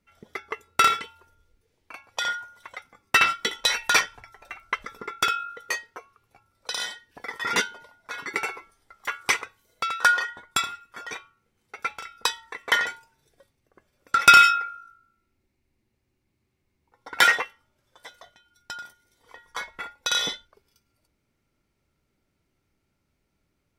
bottles clinking
six bottles (wine, liquor, olive oil) of varying levels of fullness clinking together in a ceramic pot. great for milk bottles.
clinking, bottles